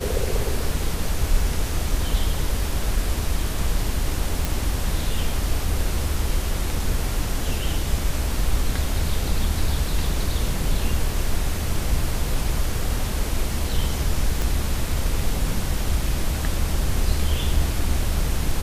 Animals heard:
Ovenbird, Pileated Woodpecker, Red-eyed Vireo